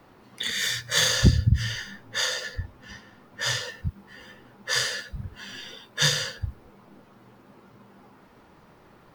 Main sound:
sigh